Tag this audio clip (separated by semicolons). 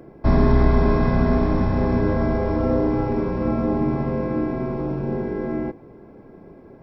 soundscape; cinimatic; dusty; pad; space; multisample